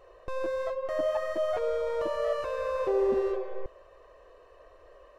Pad riff 4
riff, 4, pad